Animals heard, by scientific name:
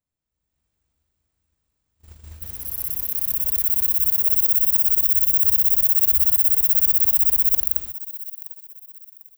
Platycleis escalerai